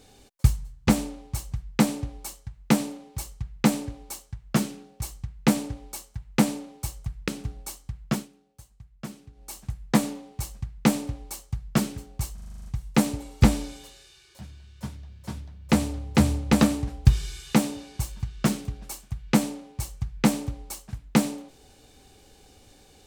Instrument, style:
drum kit, pop